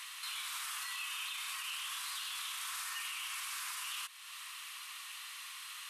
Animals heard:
Red-eyed Vireo, Wood Thrush